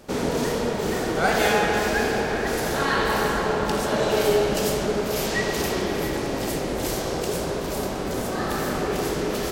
museum hall big echo group. group actually comes and goes (lucky me) so there's roomtone with distant crowd too.